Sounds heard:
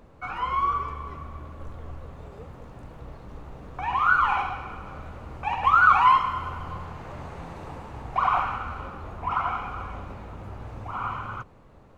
motor vehicle (road), siren, vehicle, alarm